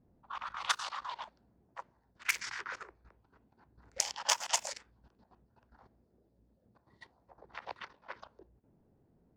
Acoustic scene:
restroom